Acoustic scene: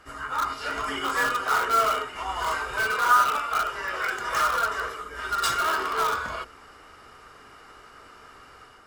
crowded indoor